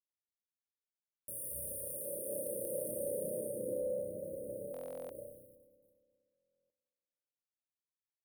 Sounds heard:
hiss